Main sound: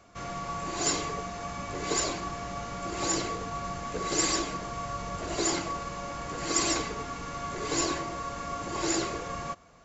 slide rail